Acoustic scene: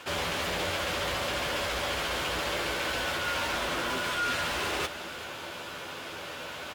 street